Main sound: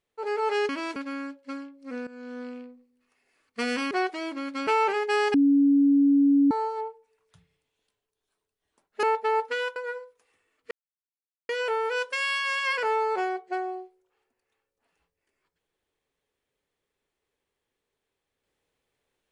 saxophone